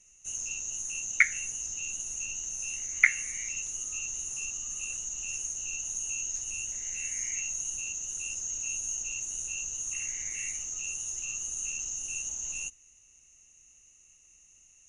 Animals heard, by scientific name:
Pithecopus azureus